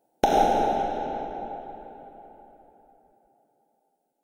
forehand far
Synthetic tennis ball hit, forehand, coming from the opponent.